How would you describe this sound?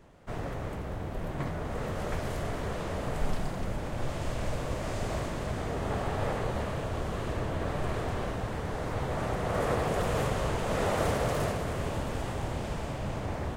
Ambisonics (surround) field recording at Polleide at the Sotra Island west of Bergen, Norway, on Christmas Day 2011 as the hurricane Dagmar is approaching. The epicenter of the hurricane hit the coast further north causing substantial damages.
This file has been uploaded in three versions: 4-channel ambisonic B-format, binaural decoding using KEMAR HRTF, and a regular stereo decoding. This is the stereo version.
Equipment: SoundField SPS200, Tascam DR640. Decoding is done using the Harpex plugin.